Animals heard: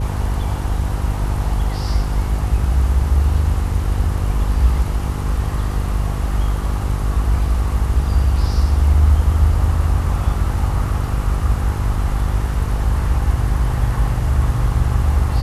American Woodcock